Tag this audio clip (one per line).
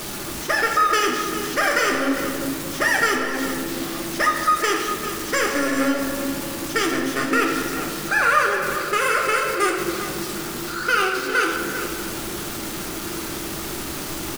toy
squeak
clown
foley-sounds
hand-puppet
special-effects
squeek
party
cartoon
horn
honk
puppet